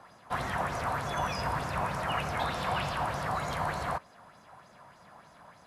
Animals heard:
Gray Catbird, Red-winged Blackbird